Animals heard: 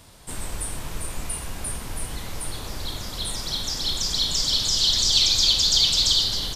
Ovenbird, Unknown Mammal